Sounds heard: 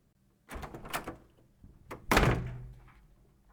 slam, door, domestic sounds and home sounds